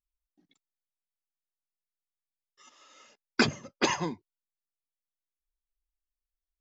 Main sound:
cough